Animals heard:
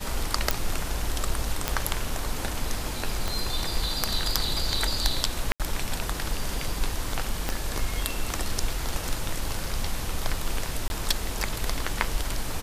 Black-throated Green Warbler, Hermit Thrush, Ovenbird